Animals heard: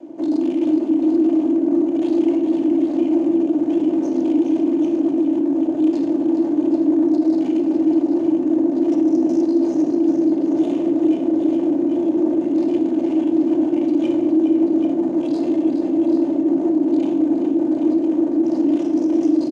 Black-throated Green Warbler, Red-eyed Vireo, Rose-breasted Grosbeak